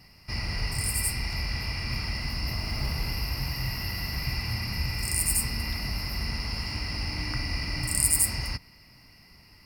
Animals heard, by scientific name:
Amblycorypha oblongifolia